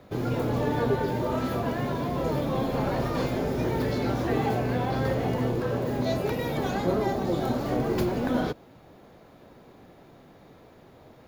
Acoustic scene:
crowded indoor